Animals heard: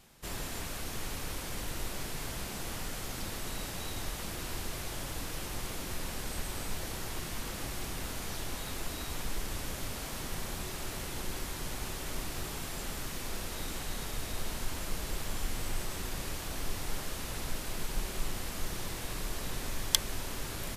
Golden-crowned Kinglet, Mountain Chickadee